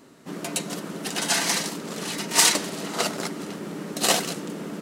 A shovel scraping up the pavement. Recorded on a mini-DV camcorder with an external Sennheiser MKE 300 directional electret condenser mic.